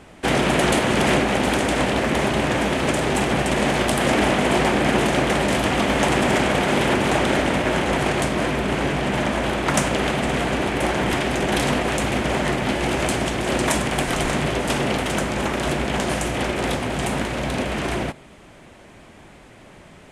Night Rain on an Indoor Skylight
An evening rain recorded from living room indoors on a Zoom H4N - cleaned up in Audacity. Enjoy!